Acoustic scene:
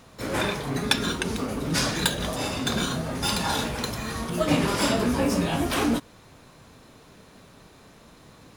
crowded indoor